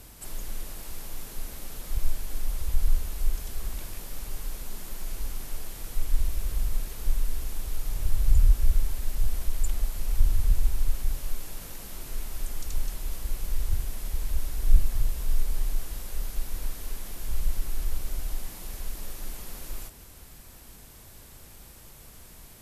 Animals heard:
Dark-eyed Junco